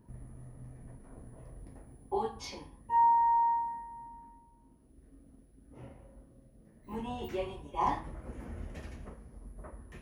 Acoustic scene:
elevator